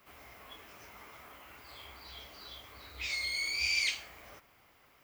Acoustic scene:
park